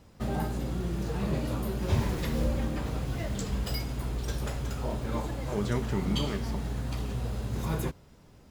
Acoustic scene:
restaurant